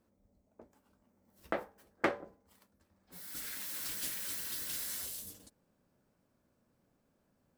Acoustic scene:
kitchen